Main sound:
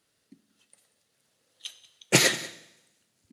sneeze